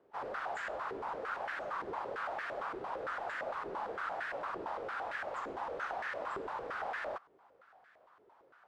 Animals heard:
Rufous-capped Warbler